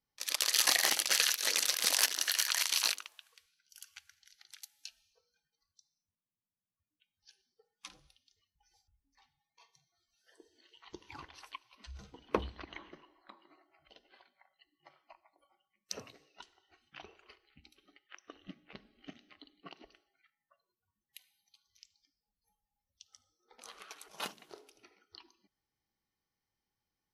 Candy Bar Mastication
Candy unwrapped and eating with mouth closed and open
Wrapper, Masticate, MUS, SAC, swallow, GARCIA, Mastication, food, Candy, Chew, Chewing